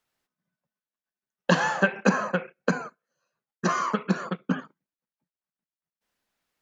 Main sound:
cough